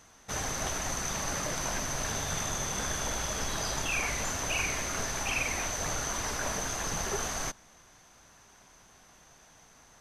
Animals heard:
Boat-billed Flycatcher